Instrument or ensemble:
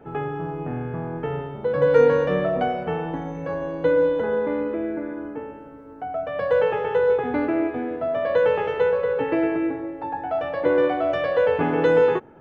solo piano